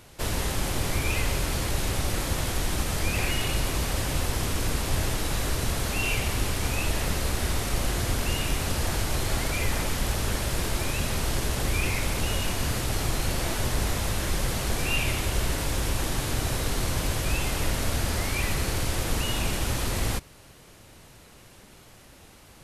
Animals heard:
Great Crested Flycatcher